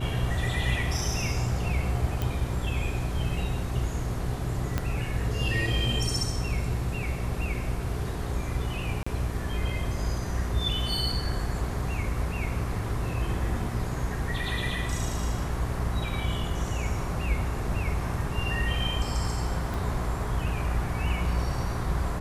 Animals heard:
American Robin, Wood Thrush